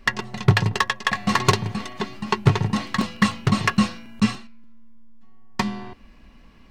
ragga percussion, just like the name. how ironic!